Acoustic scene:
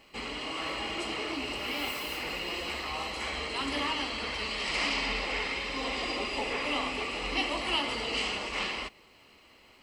subway station